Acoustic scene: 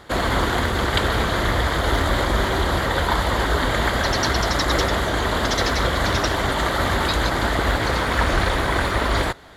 park